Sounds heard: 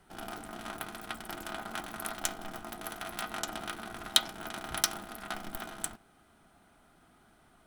sink (filling or washing), water tap and faucet, domestic sounds and home sounds